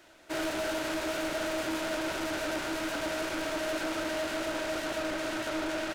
A Creepy Sound. Perfect for Horror Games. I Made it By Recording Myself Screaming, And then Paulstretching it Using Audacity.